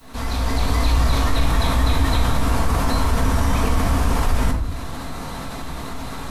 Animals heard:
Northern Cardinal